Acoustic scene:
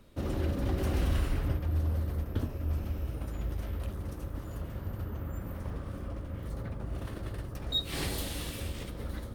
bus